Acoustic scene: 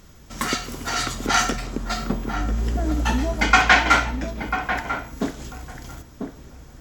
restaurant